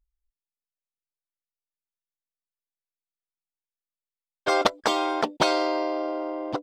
Song1 GUITAR Do 4:4 80bpms
loop, blues, Chord, HearHear, rythm, bpm, 80, beat, Do, Guitar